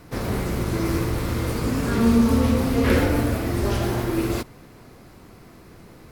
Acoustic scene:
cafe